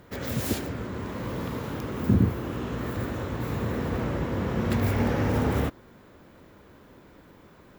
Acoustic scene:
residential area